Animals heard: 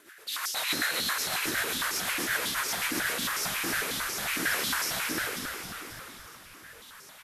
Eurasian Skylark